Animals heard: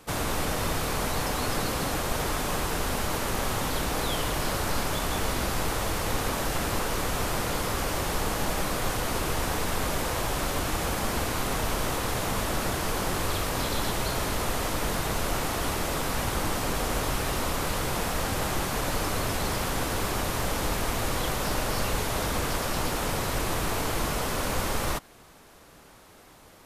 Green-tailed Towhee